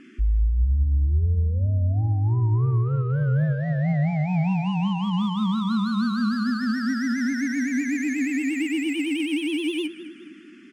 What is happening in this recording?
Generated with Cool Edit 96. Sounds like a UFO taking off.